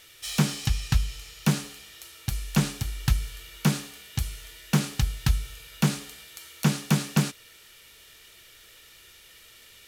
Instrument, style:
drum kit, rock